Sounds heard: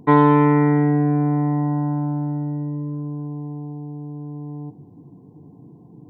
acoustic guitar, guitar, plucked string instrument, musical instrument, music